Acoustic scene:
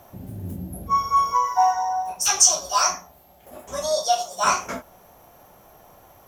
elevator